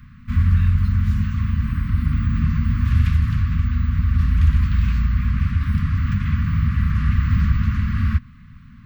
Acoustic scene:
bus